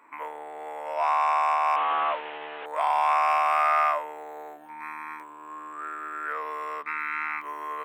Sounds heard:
singing, human voice